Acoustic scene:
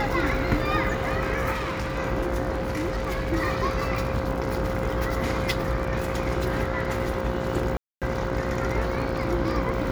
residential area